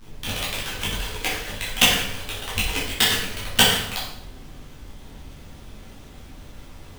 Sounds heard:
typing, domestic sounds and home sounds